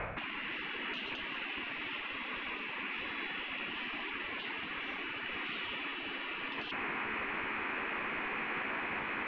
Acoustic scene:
restaurant